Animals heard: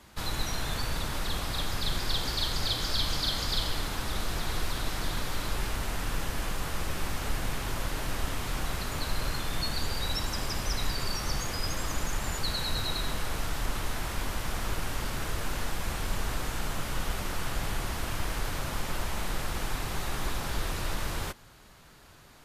Ovenbird, Winter Wren